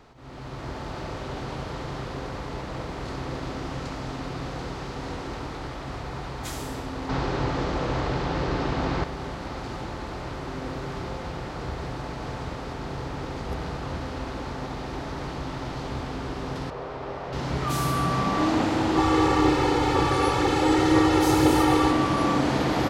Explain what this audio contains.
AE0095 Large machine tears up the sidewalk
The sound of a construction/demolition machine removing pieces of sidewalk and loading it into a dumper truck. Recorded with a Zoom H2.